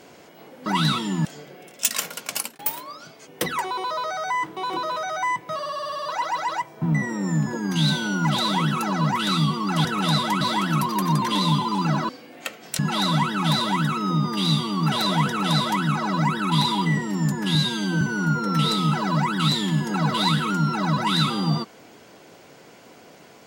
Galaxian Arcade Game
Sounds of Galaxian game.
UPD: changed the name, it was previously called Space Invaders by a mistake